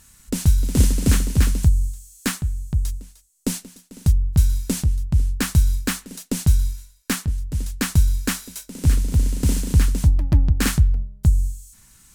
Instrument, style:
drum kit, funk